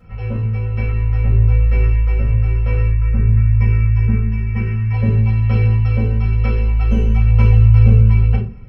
Zebra synth doodling, fodder.